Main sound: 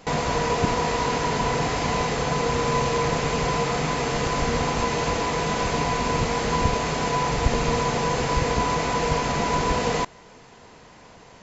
fan